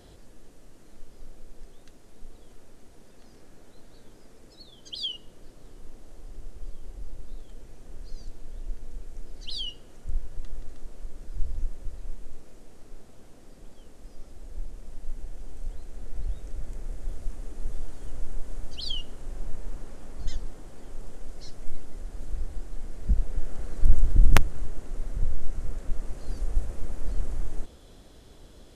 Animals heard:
Hawaii Amakihi